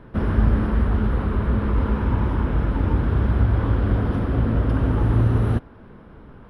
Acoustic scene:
street